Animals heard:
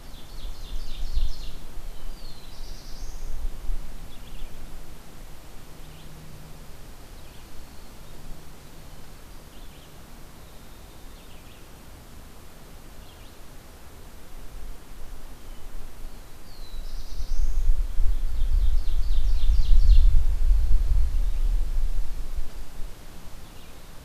Black-throated Blue Warbler, Ovenbird, Red-eyed Vireo, Winter Wren